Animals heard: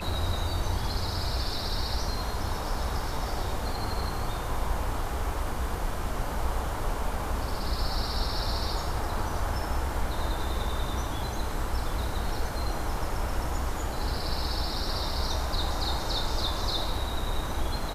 Ovenbird, Pine Warbler, Winter Wren